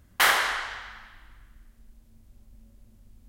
Clap at One Church Hall 10
Clapping in echoey spots to capture the impulse-response. You can map the contours to make your own convolution reverbs